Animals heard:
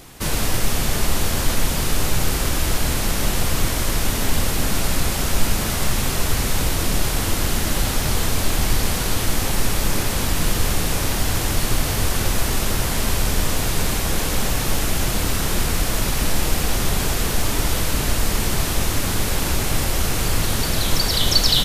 Ovenbird